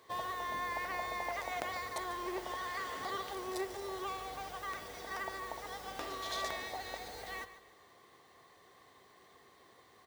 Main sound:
mosquito